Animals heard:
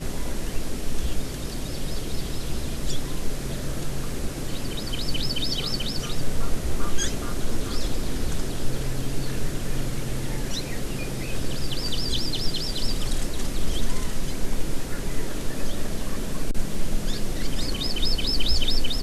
Hawaii Amakihi